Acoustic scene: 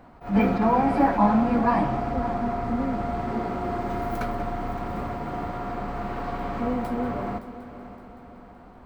subway